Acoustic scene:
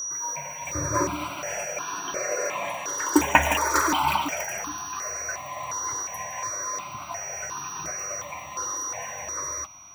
restroom